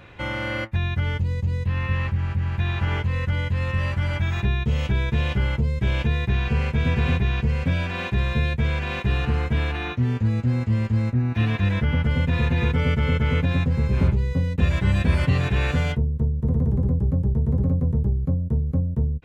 Loving Forrest
Song that is rather spastic. Strong start.
experiment, score, soundesign